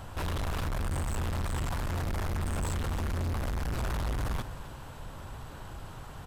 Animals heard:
Cedar Waxwing, Red-breasted Nuthatch, Red-eyed Vireo